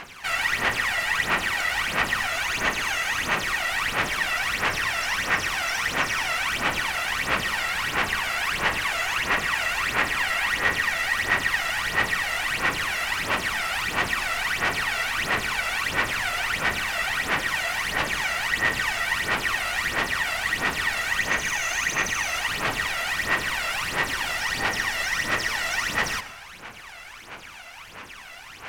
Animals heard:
Black-throated Blue Warbler, Ovenbird, Pine Warbler